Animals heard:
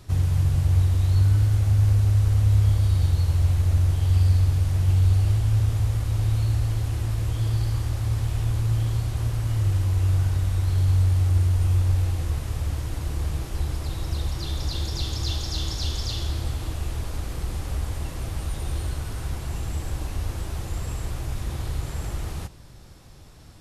Black-capped Chickadee, Ovenbird